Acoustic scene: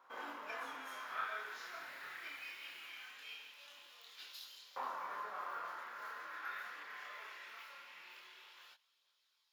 subway station